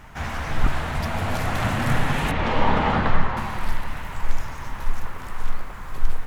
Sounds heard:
car passing by, car, motor vehicle (road), vehicle